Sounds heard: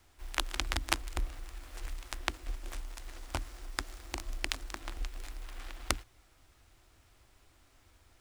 crackle